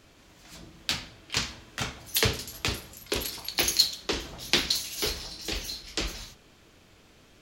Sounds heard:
footsteps, keychain